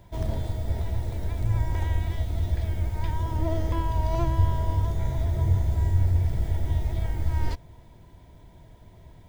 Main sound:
mosquito